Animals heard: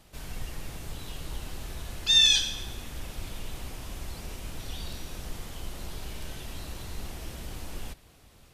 Black-throated Green Warbler, Blue Jay, Red-eyed Vireo